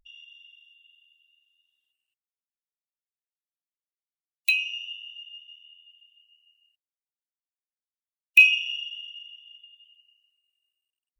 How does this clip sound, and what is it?
Heatsink Ping 01
Small aluminum heat sink plinked with finger nail. Some of them are cut off early, sorry about that.
CAD E100S > Marantz PMD661